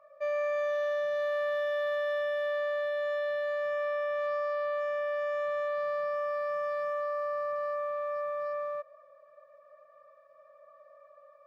One-shot from Versilian Studios Chamber Orchestra 2: Community Edition sampling project.
Instrument family: Woodwinds
Instrument: Clarinet
Articulation: long sustain
Note: D5
Midi note: 74
Midi velocity (center): 2141
Room type: Large Auditorium
Microphone: 2x Rode NT1-A spaced pair, 1 Royer R-101 close, 2x SDC's XY Far
Performer: Dean Coutsouridis
midi-note-74, woodwinds, single-note, vsco-2, multisample, midi-velocity-62, clarinet, d5, long-sustain